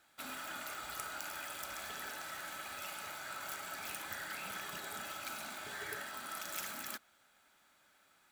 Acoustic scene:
restroom